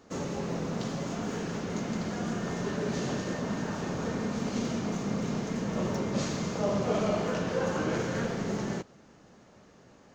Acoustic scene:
subway station